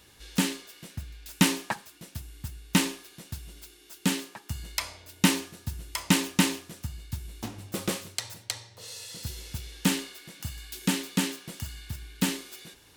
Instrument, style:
drum kit, latin